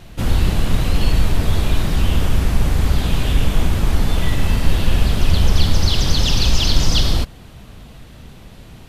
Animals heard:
Eastern Wood pewee, Ovenbird, Red-eyed Vireo, Wood Thrush